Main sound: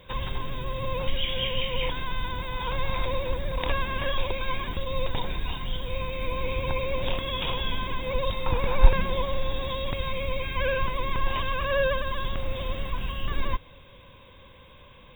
mosquito